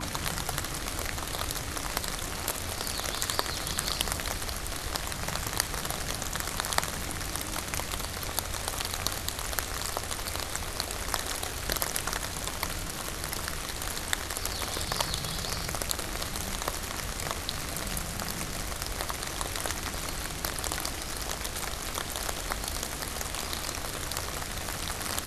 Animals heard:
Common Yellowthroat